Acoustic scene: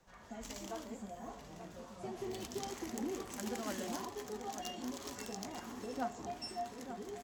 crowded indoor